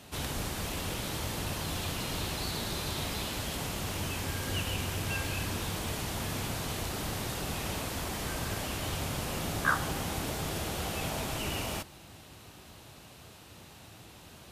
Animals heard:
American Robin, Blue Jay, Blue-headed Vireo, Hooded Merganser, Ovenbird